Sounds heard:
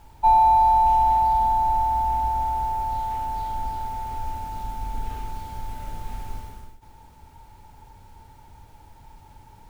doorbell, door, domestic sounds and home sounds, alarm